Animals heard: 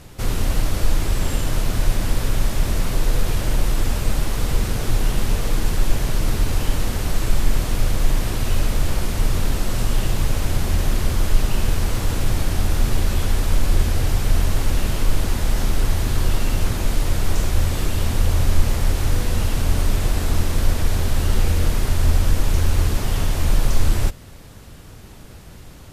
Hermit Thrush, Red-eyed Vireo